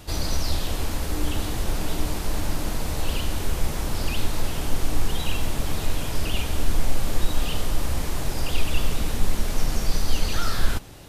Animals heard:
Chestnut-sided Warbler, Red-eyed Vireo